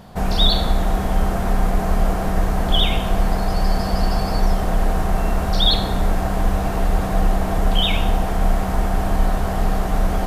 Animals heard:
Blue-headed Vireo, Hermit Thrush, Purple Finch, Yellow-rumped Warbler